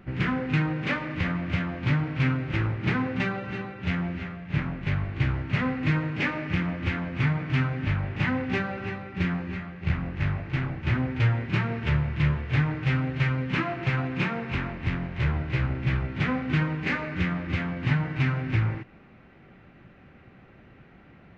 Part 4 of 5. 90-bpm supersaw arp.
Nothing special, just a bit of fill to sit between the low drone and flute / strings loops.
This segment is chopped from the middle part of 3 sections in order to carry over the stereo reverb tail into the start of the sequence. This part abruptly ends with no reverb tail 'cause it's meant to immediately flip back to the start to be repeated ad nauseum.
Created in FLStudio 11.04 with 3x oscilator VSTi, tap delay and a touch of reverb.